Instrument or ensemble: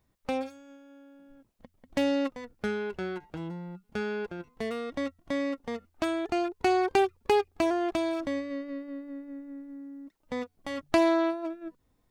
acoustic guitar